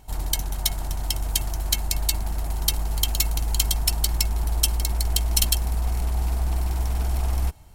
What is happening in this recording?
reel to reel tape machine start stop rewind nice end
machine, reel, rewind, start, stop, tape